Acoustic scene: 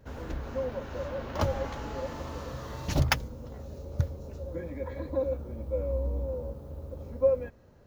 car